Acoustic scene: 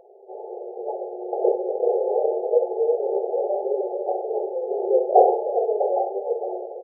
restaurant